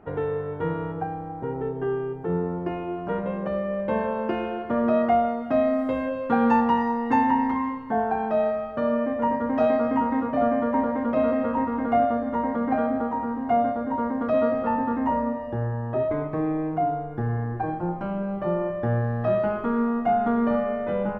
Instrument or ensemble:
solo piano